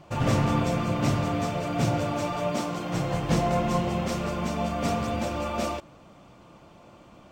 Epic chorus-song.
Sounds & Synths:Epic voices By Sf2,Ableton live,Kontakt.